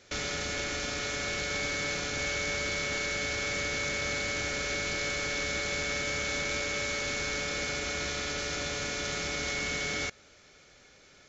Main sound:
pump